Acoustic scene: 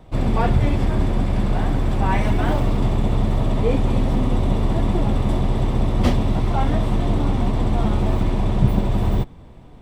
bus